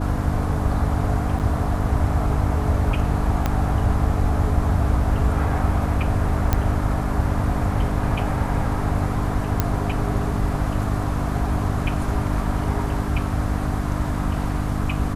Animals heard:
Red-winged Blackbird